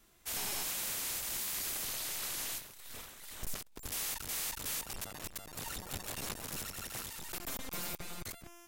created by importing raw data into sony sound forge and then re-exporting as an audio file.
clicks, glitches, data, raw, harsh